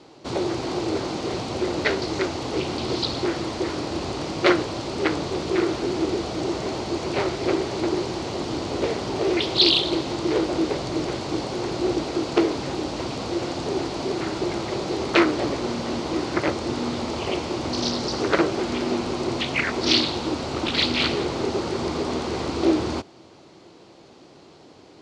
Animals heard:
Gray Catbird